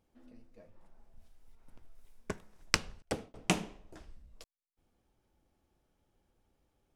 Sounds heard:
walk and footsteps